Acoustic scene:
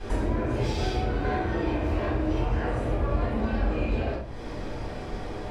subway station